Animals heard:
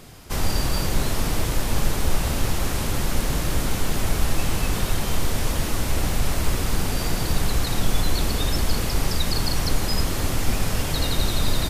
Black-throated Green Warbler, Swainson's Thrush, Winter Wren